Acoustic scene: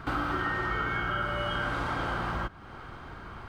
subway station